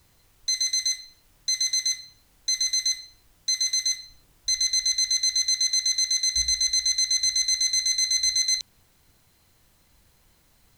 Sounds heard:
alarm